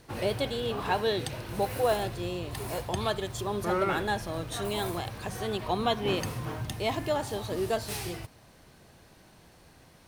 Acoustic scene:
restaurant